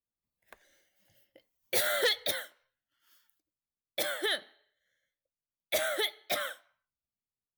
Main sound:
cough